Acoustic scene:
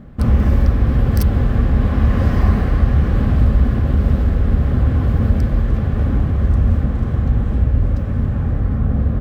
car